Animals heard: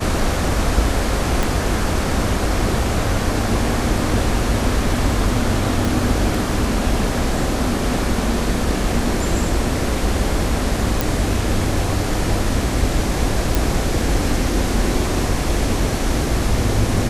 Black-capped Chickadee